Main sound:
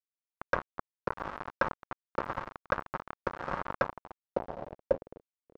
valve